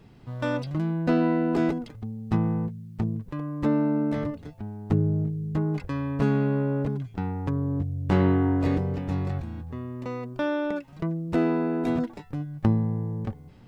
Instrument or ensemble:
acoustic guitar